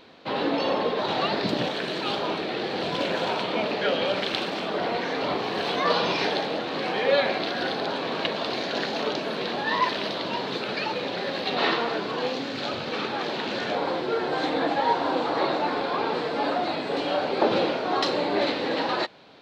Restaurant ambience in an open air restaurant with four other restaurants next to it.